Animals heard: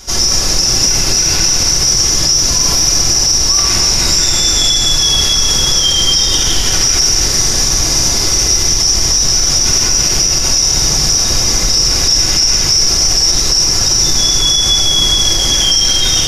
Amazonian Grosbeak, Black-faced Antthrush, Buff-breasted Wren, Screaming Piha